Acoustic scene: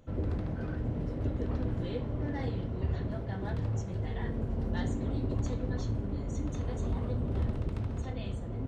bus